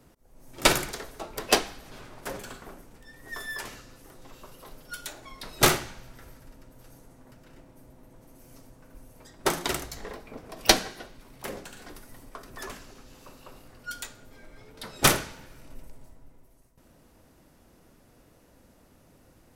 photocopier door
sound produced when opening the tray of the photocopier, where is situated the paper to be copied.